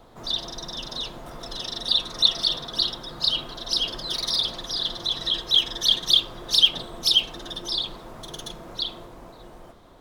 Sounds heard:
bird vocalization and bird call and bird song, bird, wild animals, animal